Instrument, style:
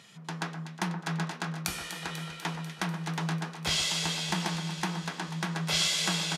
drum kit, jazz